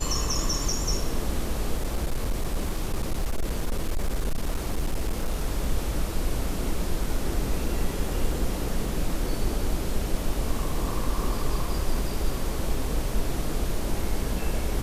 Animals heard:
Black-throated Green Warbler, Hairy Woodpecker, Hermit Thrush, Winter Wren, Yellow-rumped Warbler